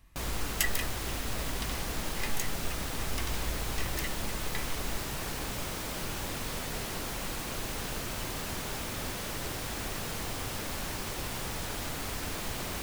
hanging swaying spring.